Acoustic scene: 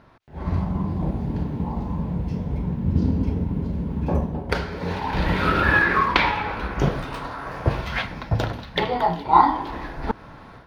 elevator